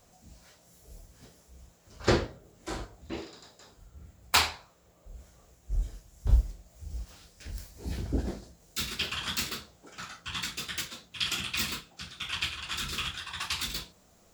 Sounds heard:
door open close, footsteps, keyboard typing, light switch